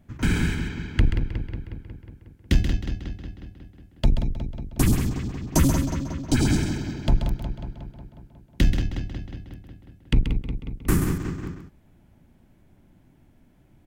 I used a circuit bent TR-707 and several outboard effects pedals to create this 40 BPM dub inflected beat.